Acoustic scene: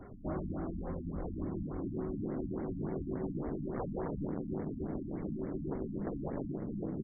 elevator